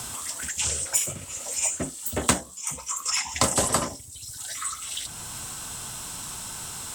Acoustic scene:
kitchen